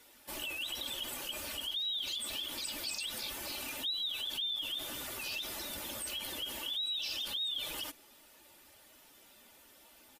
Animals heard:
Red-backed Scrub-Robin